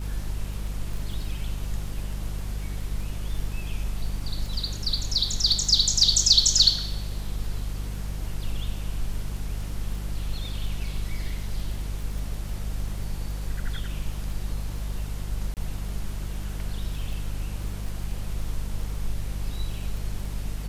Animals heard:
American Robin, Black-throated Green Warbler, Ovenbird, Red-eyed Vireo